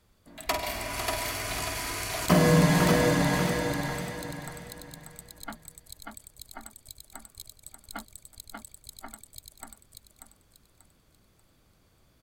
This is meant to represent "stopped time starting to move again". It's rough around the edges but with better timing and editing it can make wonders.
I unfortunately don't have the sources from back then.